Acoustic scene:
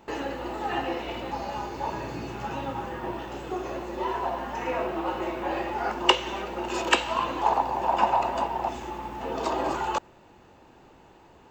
cafe